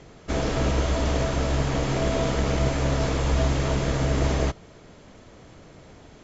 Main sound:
fan